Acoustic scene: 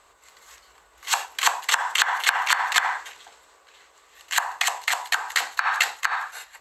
kitchen